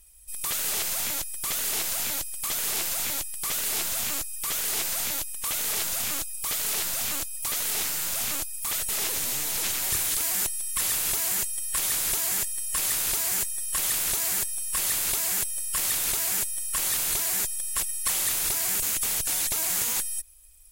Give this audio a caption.
DIGITAL GLITCH
Home-made accidental glitch made by rendering on editing software whilst messing with the source file. DON'T TRY THIS AT HOME